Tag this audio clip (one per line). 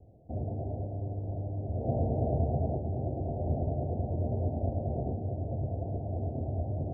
faint
hiss
interference
longwave
noise
radio
shortwave
signal
tube